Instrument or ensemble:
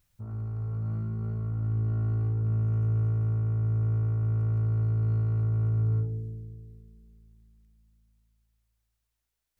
contrabass